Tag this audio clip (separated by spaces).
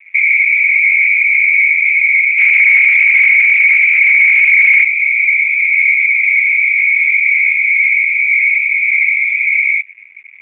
sherman-island california crickets ambient